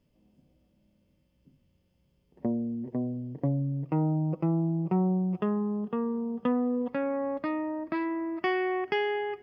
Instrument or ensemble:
electric guitar